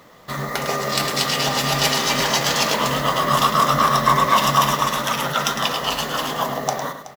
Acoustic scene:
restroom